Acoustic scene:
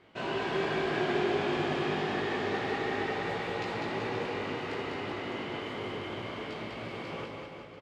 subway station